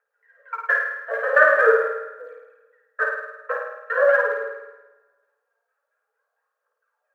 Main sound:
throat clearing